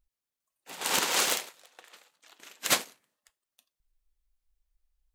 Sound of shoping in litle store. ( crackles....)
Panska, Shoping, Pansk, CZ, Czech